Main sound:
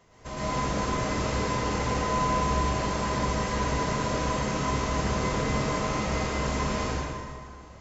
fan